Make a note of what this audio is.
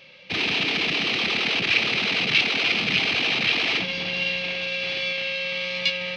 Abstract Guitar SFX 002
noise, effects